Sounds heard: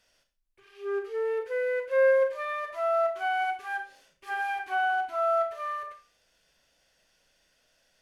wind instrument and woodwind instrument, musical instrument, music